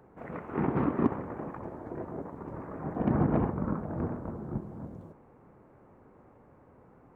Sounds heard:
thunder, thunderstorm